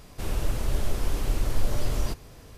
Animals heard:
Nashville Warbler, Red-eyed Vireo